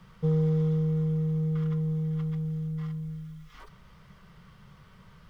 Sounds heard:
wind instrument and woodwind instrument, musical instrument, music